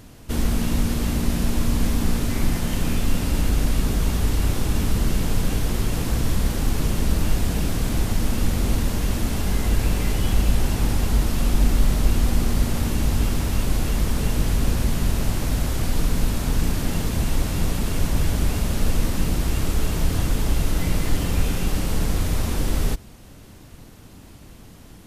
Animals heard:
Hermit Thrush, Red-breasted Nuthatch, Swainson's Thrush